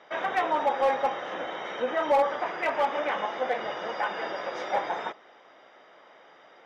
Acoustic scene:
subway